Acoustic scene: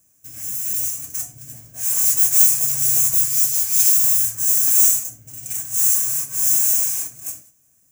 kitchen